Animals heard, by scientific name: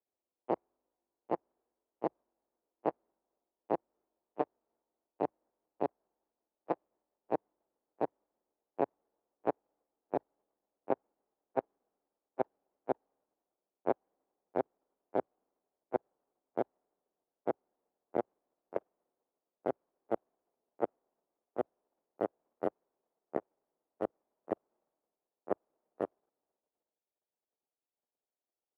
Phaneroptera nana